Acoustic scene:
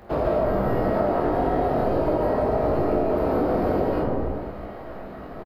crowded indoor